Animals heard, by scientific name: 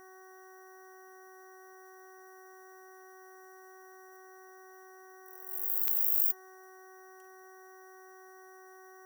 Saga hellenica